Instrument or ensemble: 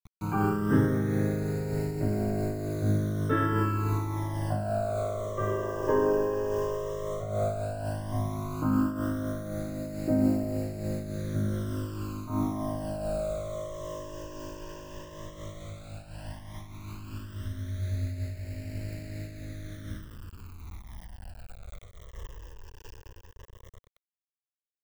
solo piano